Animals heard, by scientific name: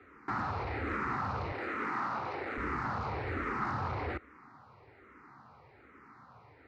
Stauroderus scalaris